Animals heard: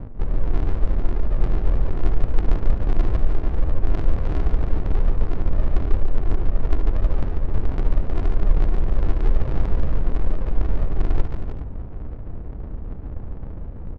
Red-eyed Vireo